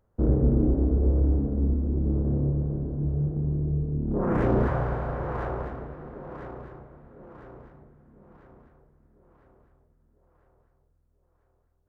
the evil arrives. horror ambience.
synthetic sound. synths used: novation v-station, arturia minimoog-V.
ambience, creepy, fear, horrifying, horror, monster, scary, science, thrill, thriller